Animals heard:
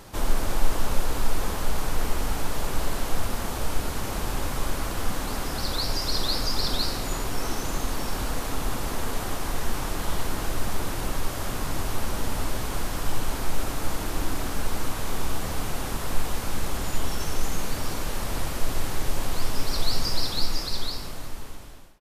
Brown Creeper, Common Yellowthroat